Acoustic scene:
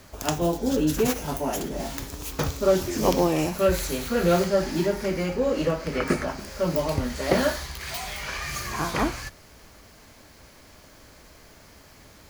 crowded indoor